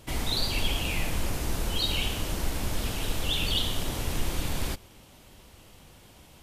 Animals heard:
Red-eyed Vireo, Rose-breasted Grosbeak, Veery